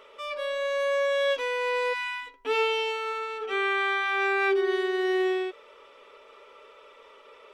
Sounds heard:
bowed string instrument, musical instrument, music